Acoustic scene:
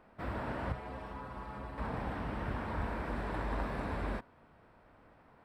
residential area